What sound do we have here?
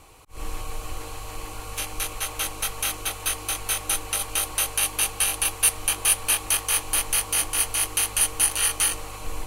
Used a piece of bamboo on a grinding machine.
bamboo, grinder